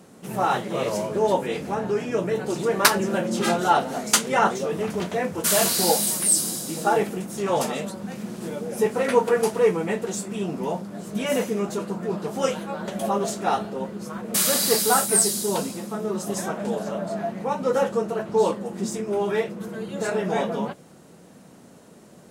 20160814 bus.guide.02
A guide talks in Italian during a vertiginous 'navetta' (shuttle bus) ride taking tourists from Serru Lake to Colle del Nivolet, in the Alps (Gran Paradiso National Park, Piedmont Region, Italy). PCM-M10 recorder with internal mics
road, Italian, bus, mountains, voice, field-recording, male, tour